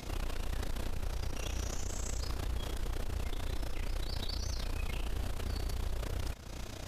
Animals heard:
Magnolia Warbler, Northern Parula, Red-eyed Vireo